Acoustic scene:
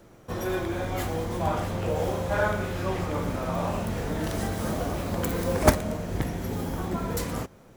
subway station